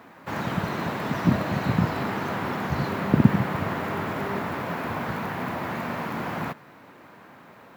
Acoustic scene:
residential area